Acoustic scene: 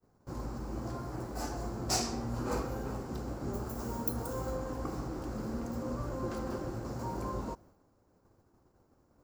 restaurant